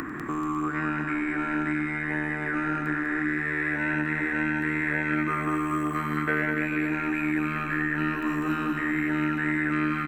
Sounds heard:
singing, human voice